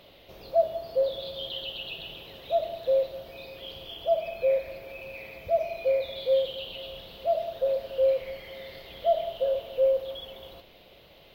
Käki kukkuu, erikoinen / Cuckoo, distant, unusual cuckooing in the forest, sometimes hoarse, mostly three-part cuckooing, small birds in the bg (Cuculus canorus)
Käki kukkuu kauempana epätyypillisesti. Kolmitavuinen, välillä käheä kukunta, myös tavallista kukuntaa, kesä. Taustalla muita lintuja. (Cuculus canorus)
Paikka/Place: Suomi / Finland / Parikkala, Uukuniemi
Aika/Date: 09.06.1998
Linnut, Soundfx, Luonto, Birds, Cuckooing, Cuckoo, Nature, Animals, Finnish-Broadcasting-Company, Tehosteet, Summer, Forest, Yle, Lintu, Finland, Kukkuminen, Field-Recording, Kukkua, Yleisradio, Suomi